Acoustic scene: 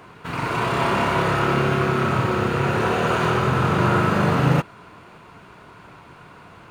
residential area